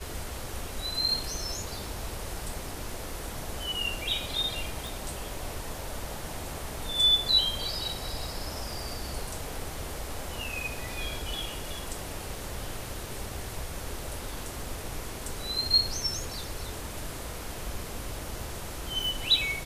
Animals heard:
Hermit Thrush, Orange-crowned Warbler